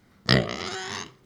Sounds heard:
livestock and farm animals and working animals, animal